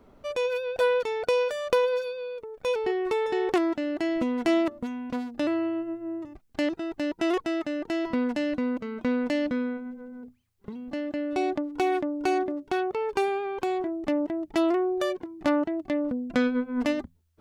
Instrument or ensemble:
acoustic guitar